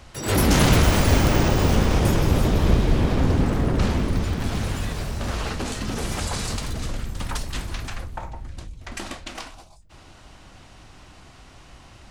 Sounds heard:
boom, explosion